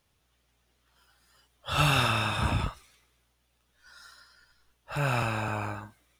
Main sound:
sigh